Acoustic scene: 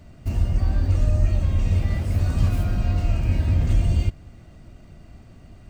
car